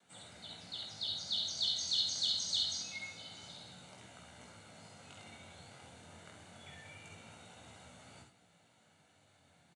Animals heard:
Eastern Wood pewee, Ovenbird, White-throated Sparrow, Wood Thrush